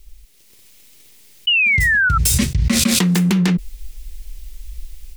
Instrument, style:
drum kit, funk